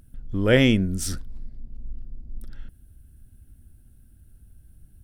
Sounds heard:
male speech and man speaking, speech, human voice